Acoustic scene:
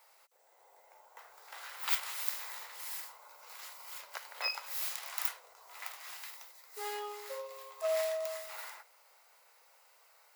elevator